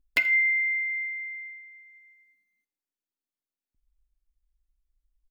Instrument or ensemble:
hand chimes